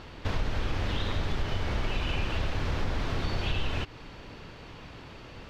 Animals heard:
Red-eyed Vireo